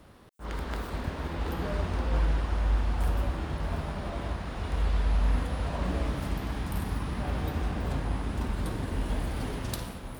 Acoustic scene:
elevator